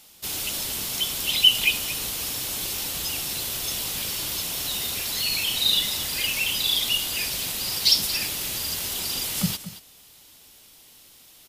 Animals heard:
African Paradise-Flycatcher, Common Bulbul, White-browed Robin-Chat